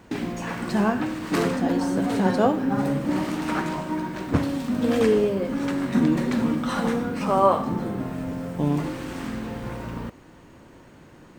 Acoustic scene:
crowded indoor